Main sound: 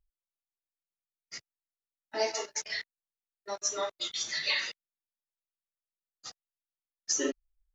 cough